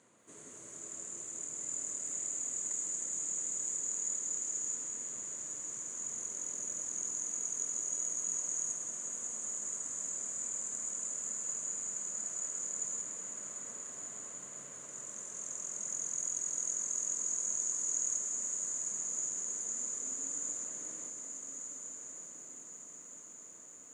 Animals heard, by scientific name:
Tettigonia cantans